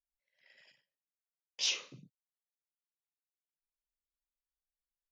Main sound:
sneeze